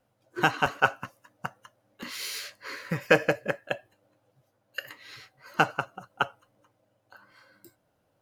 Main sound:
laughter